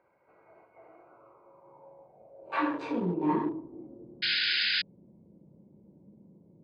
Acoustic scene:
elevator